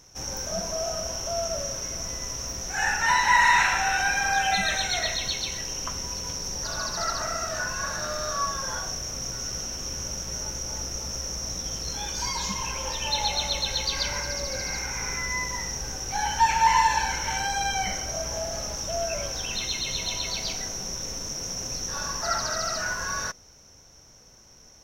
Amanhecer no bairro Curiachito.
Data: 02/jun/2016
Horário: 04:00
Gravado com gravador de mão Sony PCM-D50.
Som captado por: Maria Clara Arbex.
Este som faz parte do Mapa Sonoro de Cachoeira
Dawn in Curiachito neighborhood.
Date: Jun/02/2016
Time: 04:00 A.M.
Recorded with handy recorder Sony PCM-D50.
Sound recorded by: Maria Clara Arbex.
This sound is part of the Sound Map of Cachoeira City
amanhecer, ambience, birds, cicada, cigarra, curiachito, curiaxito, dawn, field-recording, galos, nature, natureza, p, roosters, ssaros, varanda